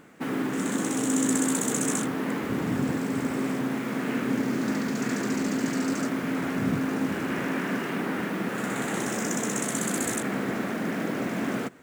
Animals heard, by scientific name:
Chorthippus biguttulus